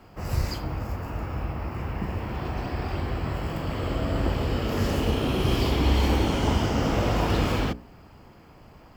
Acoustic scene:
street